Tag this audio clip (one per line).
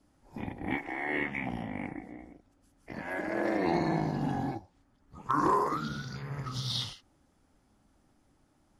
groan
ghoul
moan